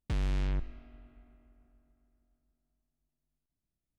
Bass Horn Reverb LOUD!
Very loud bass horn sound